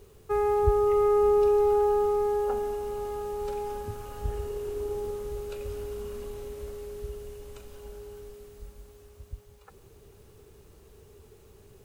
a multisample pack of piano strings played with a finger
fingered, multi, piano, strings